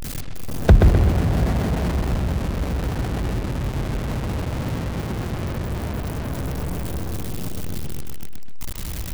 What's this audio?
huge explosion in distance
Made in ableton live. Layered together out of various explosions sounds and a kick drum. One sound layer ran through a guitar amp for distortion. Low-fi-ish.
dynamite, firearm, grenade, detonation, explosion, explode, war, military, battle, explosive, bomb